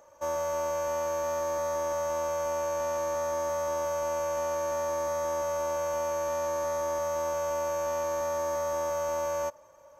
laser sustained
A simple filtered sawtooth wave that sounds like a laser beam! Updated version of "laser_sustained" to remove DC offset and normalize.
laser, noise, sawtooth, synthesized